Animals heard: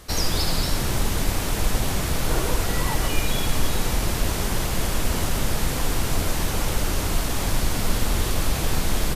Common Yellowthroat, Hermit Thrush